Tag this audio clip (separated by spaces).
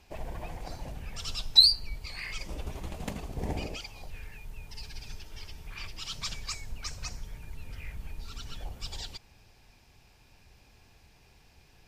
birds field-recording donana nature summer